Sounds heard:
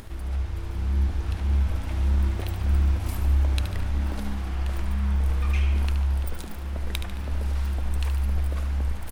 car, motor vehicle (road), vehicle